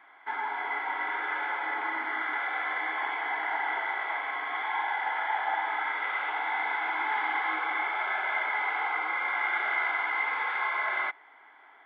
Phantom Train lost in Tunnel
The abandoned subway tunnel lay dark, cold,restless with sounds of a phantom train forever screaching,and Searching for a station it cannot find.